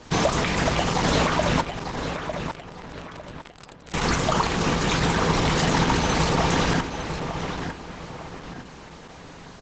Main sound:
pump